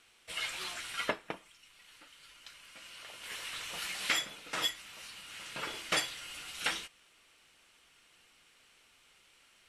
washing dishes 241210
24.12.2010: between 15.00 and 20.00. christmas eve preparation sound. my family home in Jelenia Gora (Low Silesia region in south-west Poland).
washing dishes sound.
christmas, domestic-sounds, wash, washing, water